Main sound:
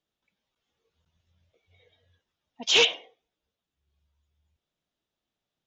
sneeze